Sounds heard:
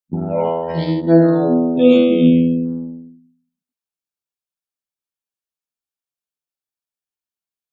speech synthesizer, speech, human voice